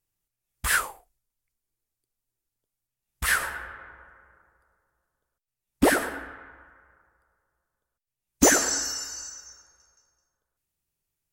Mac - Pew - Poof 1
pew, magic, Puff, fairy, sparkle, foosh, tinkle, spell, ethereal, poof, chimes